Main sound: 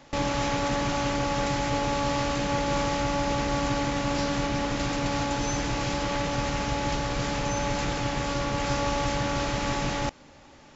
fan